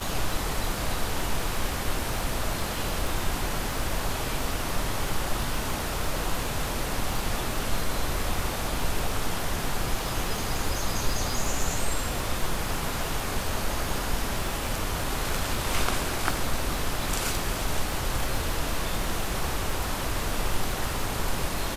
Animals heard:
Blackburnian Warbler